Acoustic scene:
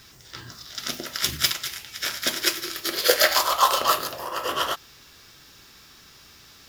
restroom